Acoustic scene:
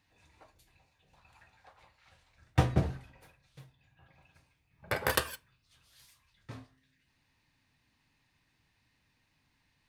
kitchen